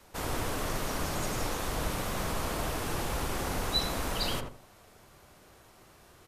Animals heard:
Fox Sparrow